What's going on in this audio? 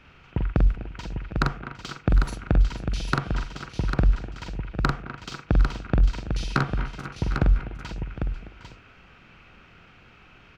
abstract-electrofunkbreakbeats 070bpm-rimshortrdub
this pack contain some electrofunk breakbeats sequenced with various drum machines, further processing in editor, tempo (labeled with the file-name) range from 70 to 178 bpm, (acidized wave files)
abstract, beat, breakbeats, chill, club, distorsion, dj, dontempo, downbeat, drum, drum-machine, electro, experiment, filter, funk, hard, heavy, hiphop, loop, percussion, phat, processed, producer, programmed, reverb, rhytyhm, slow, soundesign